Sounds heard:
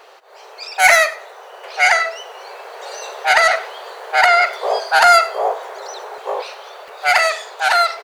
bird vocalization and bird call and bird song, bird, wild animals, animal